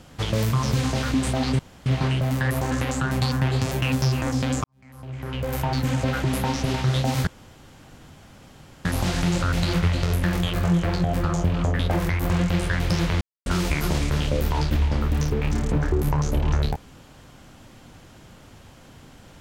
Tense Loop
Fitting for a tense scene, chase scene or action scene.
Made in FL Studio using tweaked Arps.
149 BPM
ambience, unnerving, high-quality, horror, tense, dark, loop